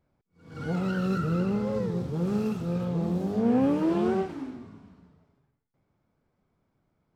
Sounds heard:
motorcycle, motor vehicle (road), vehicle